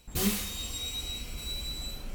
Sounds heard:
bus, motor vehicle (road), vehicle